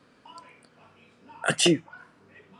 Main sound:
sneeze